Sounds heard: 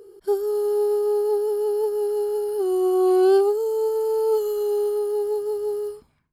female singing, singing, human voice